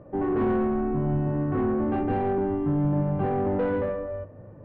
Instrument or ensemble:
solo piano